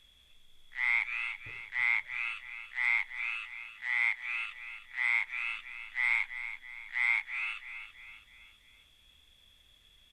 tree frog duett
Two male European tree frogs hidden in a bush, croaking in duett during the mating period,St.Sernin,France 1999.Mono-mic, Dat-Recorder
field-recording, ambient, frog